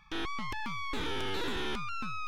110 bpm FM Rhythm -40
A rhythmic loop created with an ensemble from the Reaktor
User Library. This loop has a nice electro feel and the typical higher
frequency bell like content of frequency modulation. Experimental loop
with a strange, harsh melody. The tempo is 110 bpm and it lasts 1 measure 4/4. Mastered within Cubase SX and Wavelab using several plugins.
110-bpm, fm, loop, electronic, rhythmic